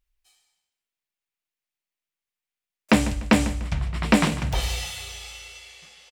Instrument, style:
drum kit, hiphop